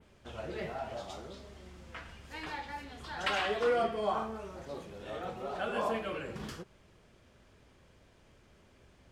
Interior Bar 2
Ambience inside a Spanish Bar